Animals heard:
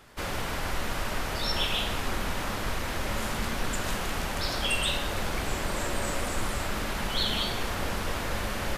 Blackburnian Warbler, Red-eyed Vireo